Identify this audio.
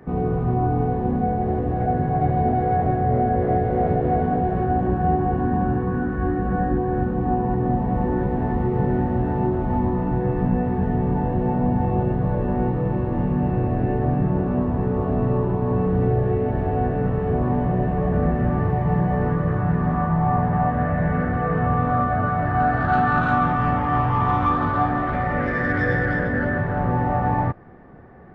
Paul's Extreme Sound Stretch
๐Ÿ…ต๐Ÿ† ๐Ÿ…ด๐Ÿ…ด๐Ÿ†‚๐Ÿ…พ๐Ÿ†„๐Ÿ…ฝ๐Ÿ…ณ.๐Ÿ…พ๐Ÿ† ๐Ÿ…ถ